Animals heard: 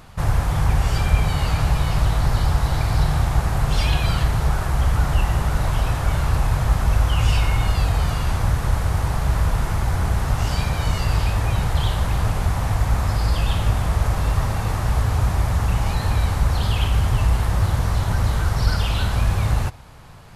American Crow, Gray Catbird, Red-eyed Vireo